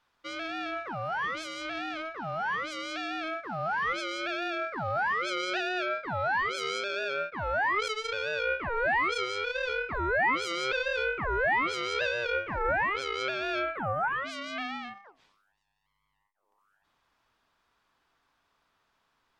third, stuck with an alien,(small room)
3, homemadevocoder, vocodervice1